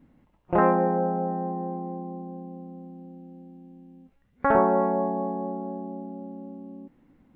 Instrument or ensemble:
electric guitar